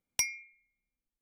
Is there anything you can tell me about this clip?
clinging empty glasses to each other